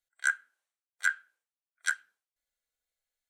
wooden frog fast
A decorative wooden frog bumpy on its back making guiro-like sounds when combing with a wooden rod. Fast rod movement.
Recorded by Sony Xperia C5305.